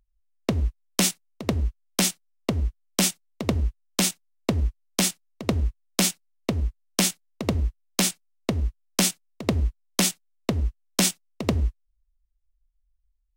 120 bpm kick snare thumper
snare, kick, 120bpm, electronic, drumloop, electro, hop, beat, techno, hip, dance, house, drums, trance, loop, edm, drum